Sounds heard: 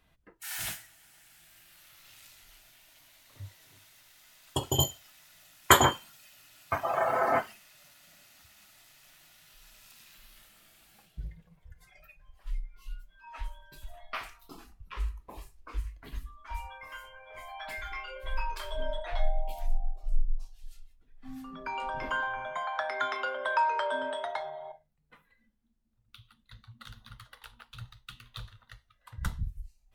cutlery dishes, footsteps, keyboard typing, phone ringing, running water